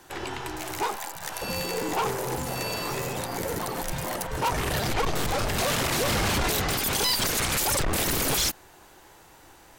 Offensive requiem for a slimy reverend
Remix of a few samples that can be found here:
anger, brutal, crush, drum, funny, glitch, mangled, noise, noise-dub, non-art, rage, silly, useless, voice